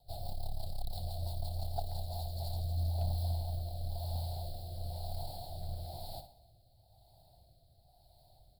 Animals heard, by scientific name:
Stenobothrus fischeri